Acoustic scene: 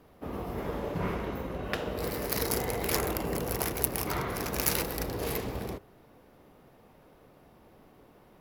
subway station